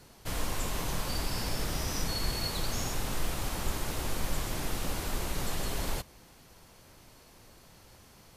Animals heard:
Black-throated Green Warbler